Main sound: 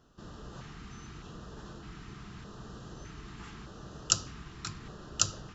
valve